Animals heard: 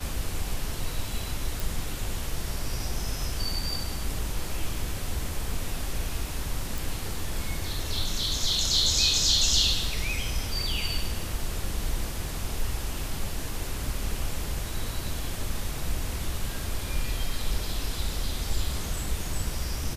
Black-throated Green Warbler, Blackburnian Warbler, Hermit Thrush, Ovenbird, Scarlet Tanager